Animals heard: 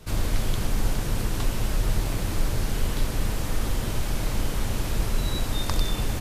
Black-capped Chickadee